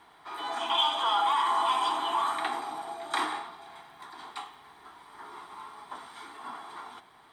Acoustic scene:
subway